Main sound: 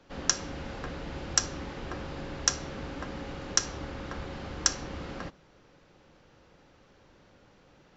valve